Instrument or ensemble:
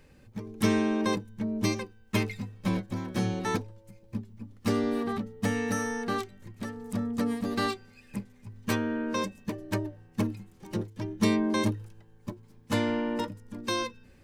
acoustic guitar